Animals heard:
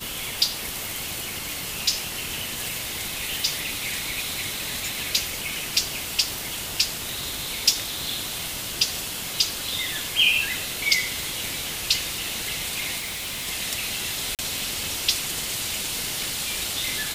Northern Double-collared Sunbird